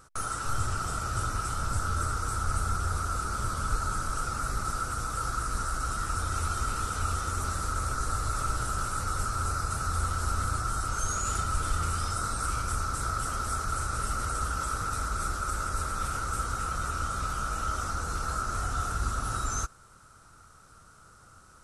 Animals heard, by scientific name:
Magicicada septendecim